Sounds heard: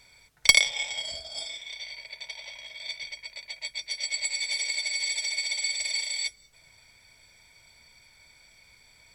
coin (dropping), domestic sounds and home sounds